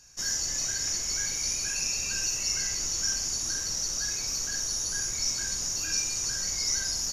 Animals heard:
Amazonian Trogon, Hauxwell's Thrush, Plain-winged Antshrike, Striped Woodcreeper